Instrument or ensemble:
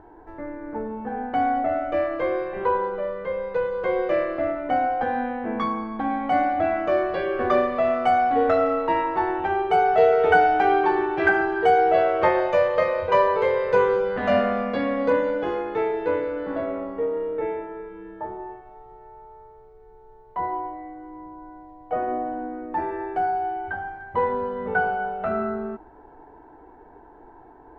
solo piano